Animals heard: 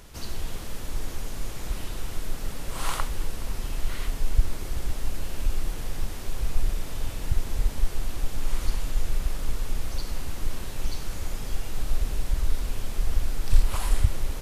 Least Flycatcher